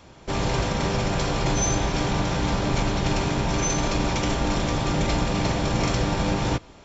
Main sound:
pump